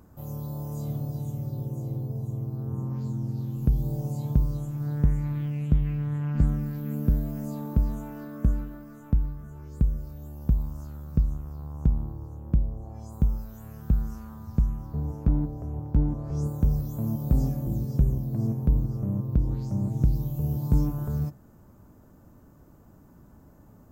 Arturia Minibrute + Korg M3 + Drums
88 BPM